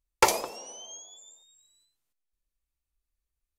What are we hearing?
this is made from a record of a old camera flash and some percussions jointed and added modular synthesis
badland, flash, futuristic, machine, spotlight